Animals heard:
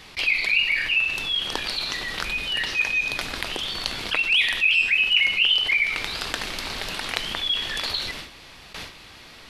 Iiwi, Red-billed Leiothrix